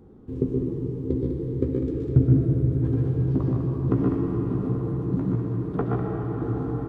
Sound of footsteps echoing indoors.
echo, Footsteps, ReaPitch, Stereo, Verbate